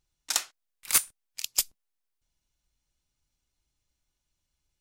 I made my reload sound with blackjack and sounds.